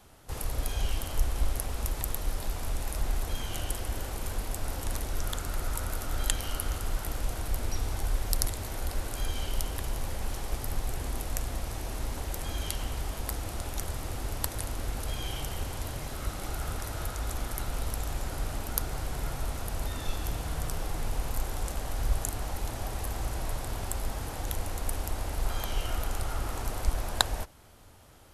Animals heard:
American Crow, Blue Jay, Downy Woodpecker